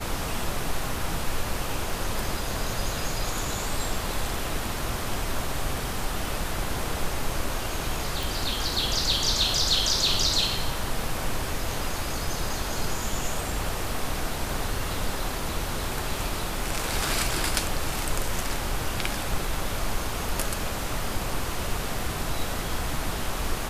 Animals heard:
Black-capped Chickadee, Blackburnian Warbler, Ovenbird